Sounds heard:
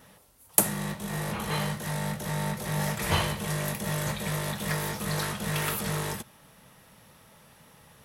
coffee machine, wardrobe drawer open close